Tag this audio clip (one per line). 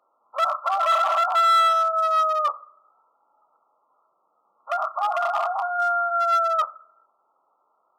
animal
Crows